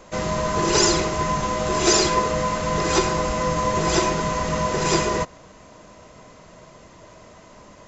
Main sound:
slide rail